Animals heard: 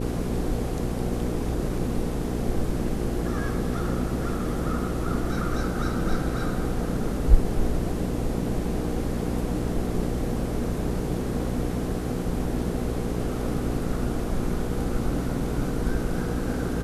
American Crow